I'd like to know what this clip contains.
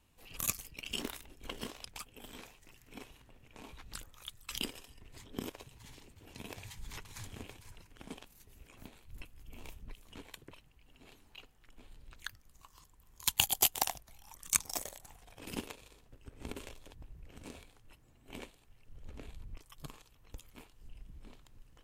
Eating Sound - ASMR crunchy sound
crunching, eating